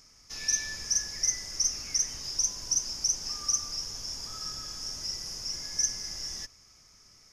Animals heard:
Black-faced Antthrush, Dusky-capped Greenlet, Hauxwell's Thrush, Screaming Piha